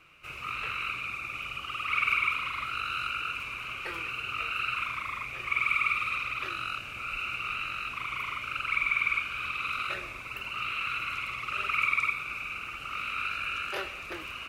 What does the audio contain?
Several different species of frogs croaking and singing on a pond in central Wisconsin in June. Two clips stitched together smoothly so you shouldn't be able to hear where they are joined. Recorded with a Tascam DR-40.
toads, lake, amphibians, frogs, pond, wetland, swamp, wisconsin